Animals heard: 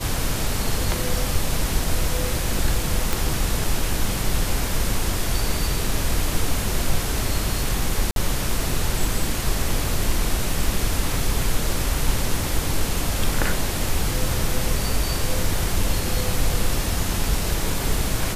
Black-throated Green Warbler, Brown Creeper, Mourning Dove